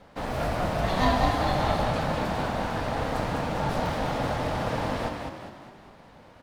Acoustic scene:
subway station